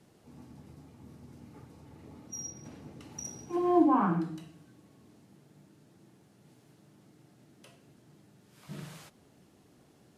This Lift Is Going Up, Doors Closing.
Recorded on iPhone 6 Plus.